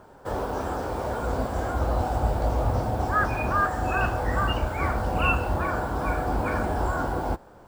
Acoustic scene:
park